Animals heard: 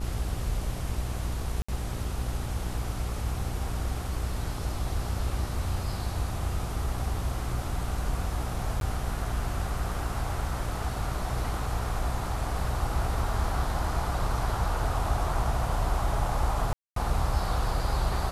Common Yellowthroat